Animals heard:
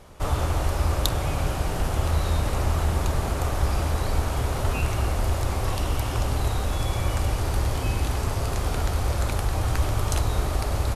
Black-capped Chickadee, Wood Thrush